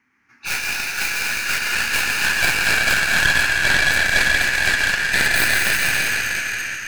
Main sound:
sniff